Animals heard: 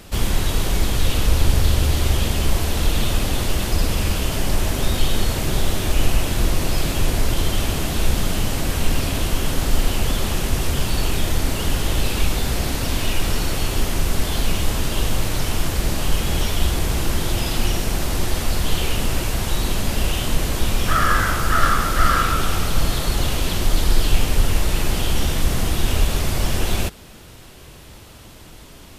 American Crow, Black-throated Green Warbler, Ovenbird, Red-eyed Vireo